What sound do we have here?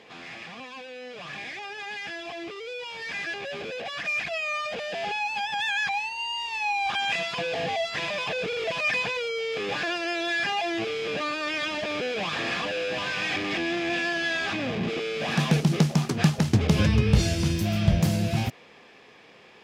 Backward Guitar Riff 1
1973 Fender Stratocaster guitar recorded thru 1972 Marshall Plexi head mic'd with a Sennheiser 421 through a Spectra Sonics 110 Mic Pre compressed with Urei LA-3 and recorded on a 2" Analog 3M 24-track recorder at 30IPS. Artist is Ajax